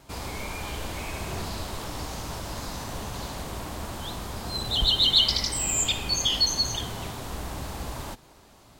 Nõmme Morning June
Early morning in a Northern european suburb in June - some birds, light city ambience from distance
birds, neighborhood, residential, suburban, suburbia, suburbs